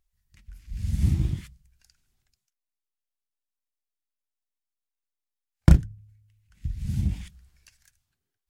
Placing a gun on the table and pulling it off
slide, draw, revolver, place, gun, pull